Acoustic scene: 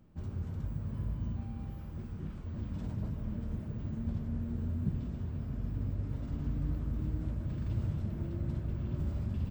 bus